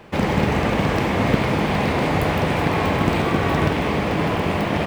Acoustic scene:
residential area